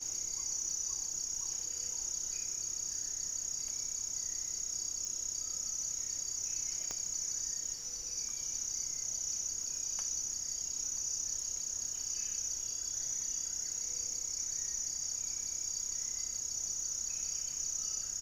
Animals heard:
Black-faced Antthrush, Black-tailed Trogon, Buff-breasted Wren, Gray-cowled Wood-Rail, Gray-fronted Dove, Hauxwell's Thrush, unidentified bird